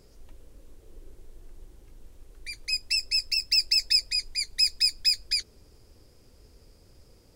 Spotted Woodpecker in a bush.
Russia, Taldom, September 2014
DPA 4060, Telinga Parabolic Reflector, Sony PCM D100 + Sound Devices Mix-PreD
Autumn, Bird, Forest, Russia, Wildlife, Woodpecker